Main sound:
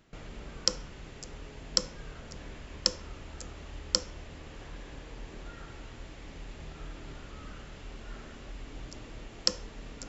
valve